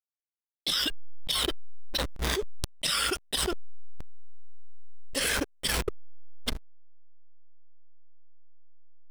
Recorded myself coughing while sick.